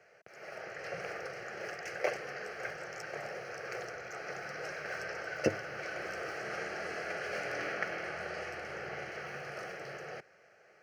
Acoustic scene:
residential area